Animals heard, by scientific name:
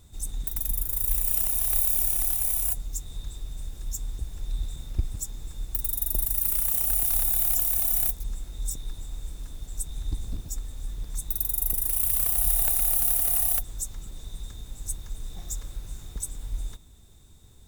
Saga hellenica